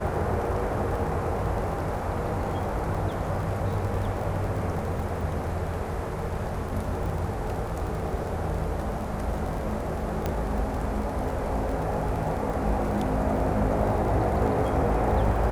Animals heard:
Song Sparrow